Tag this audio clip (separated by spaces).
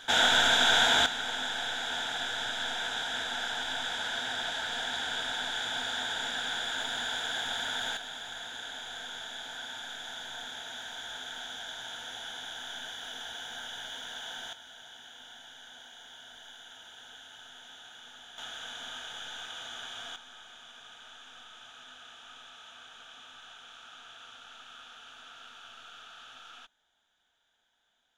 ambient drone reaktor soundscape space